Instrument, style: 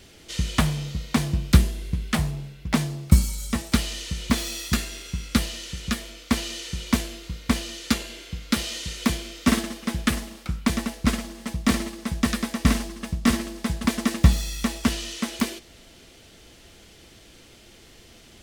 drum kit, jazz